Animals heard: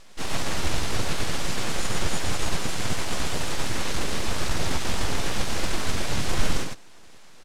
Golden-crowned Kinglet